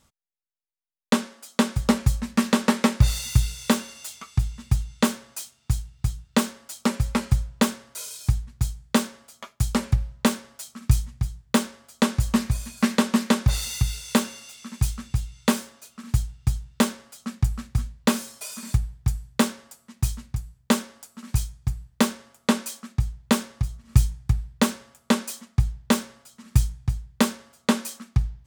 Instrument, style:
drum kit, funk